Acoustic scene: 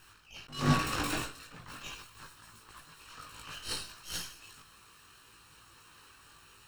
kitchen